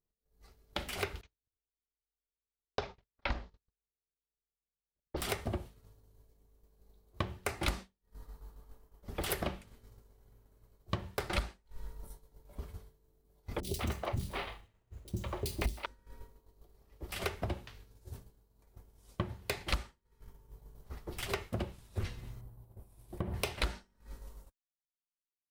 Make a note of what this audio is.
opening and closing an oven with a few variations